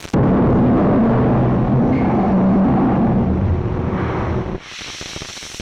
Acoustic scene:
elevator